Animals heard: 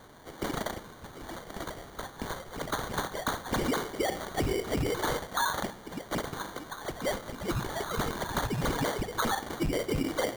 Amethyst Sunbird